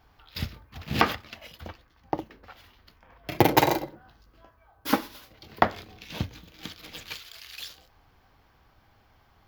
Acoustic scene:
kitchen